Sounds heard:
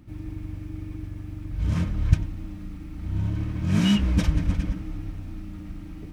accelerating and revving and vroom, engine